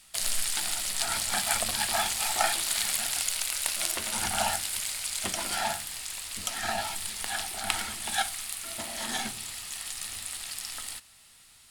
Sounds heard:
frying (food), domestic sounds and home sounds